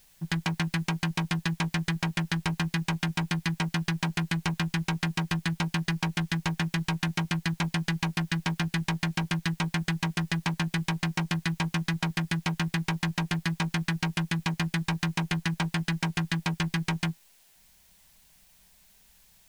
Some recordings using my modular synth (with Mungo W0 in the core)
Mungo, Synth